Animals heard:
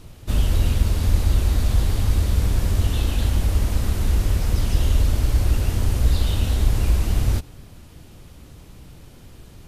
American Redstart, Ovenbird, Red-eyed Vireo